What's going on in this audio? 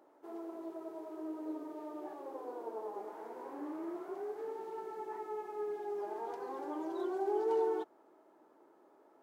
Warning Siren 1 Filtered (06 May 15)
Every year, at midday on the 1st Wednesday in May, 1,078 air raid sirens across Denmark are tested. There are 3 signals, but in 2015 I only managed to record the last 2:
12:00: "Go inside"
12:04: "Go inside"
12:08: "Danger is passed"
air-raid, field-recording, siren, test, warning